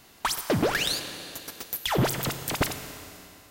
ELECTRIBE SQUELTCH 1
A deep, squeltchy sound I made on my Korg Electribe SX. it's a drum sample run through various fx.